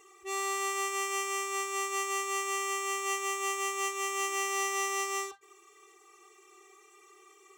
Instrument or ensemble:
harmonica-hohner-super